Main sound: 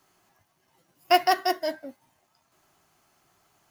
laughter